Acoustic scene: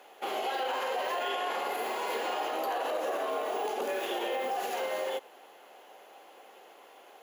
cafe